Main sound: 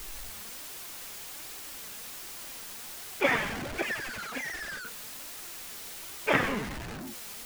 cough